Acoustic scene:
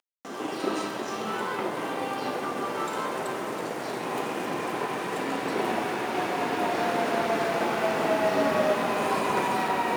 subway station